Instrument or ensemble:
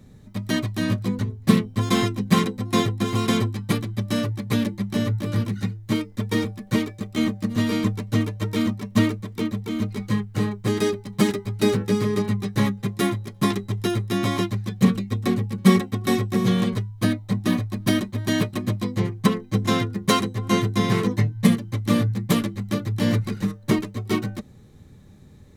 acoustic guitar